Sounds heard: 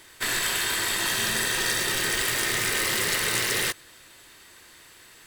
liquid